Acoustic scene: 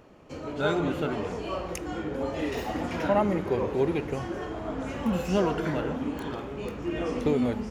restaurant